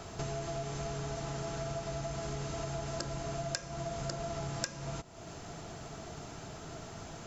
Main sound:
valve